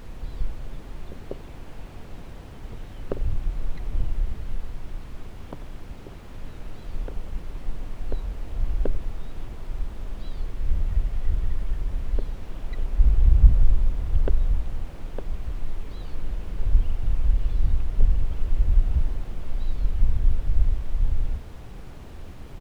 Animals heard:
Eurasian Skylark, Hawaii Amakihi